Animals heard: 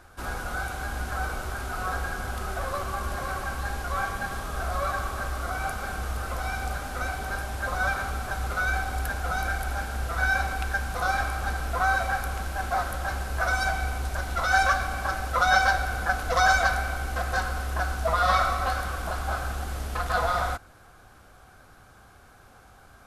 Canada Goose